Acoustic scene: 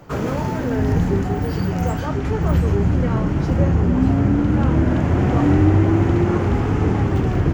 bus